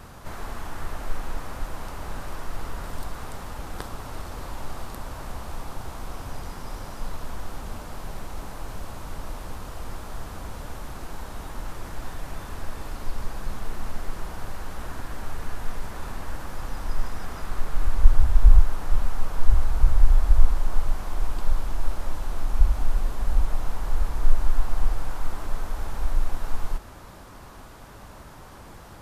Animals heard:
Yellow-rumped Warbler